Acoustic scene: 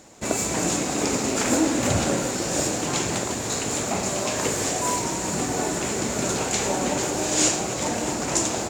subway station